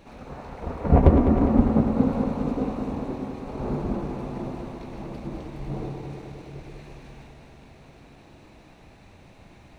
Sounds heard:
thunder, thunderstorm